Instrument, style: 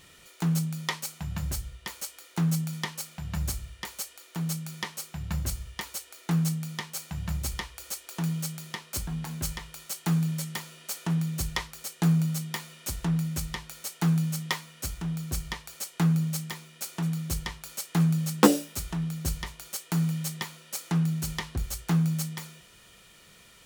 drum kit, afrocuban